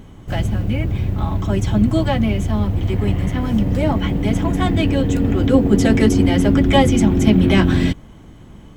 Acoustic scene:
car